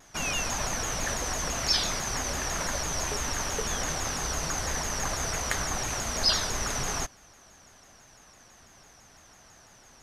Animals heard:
unidentified bird